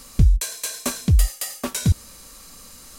135beat-qS
bpm, loop, beat, Maschine, drumloop, 135